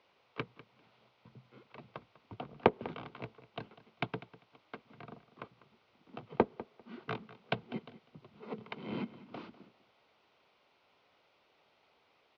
Contact Stair Creak 1
Creaks and groans. Muffled with a bit of crunch from microphones
Microphone: 2 x cDucer contact mic's in stereo
Wood, France, Noirlac-Abbey, Muffled, Groans